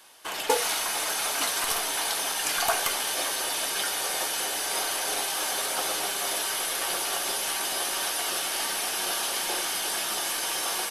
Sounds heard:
toilet flush, domestic sounds and home sounds